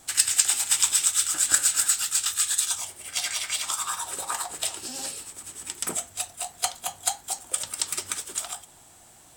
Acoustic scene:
restroom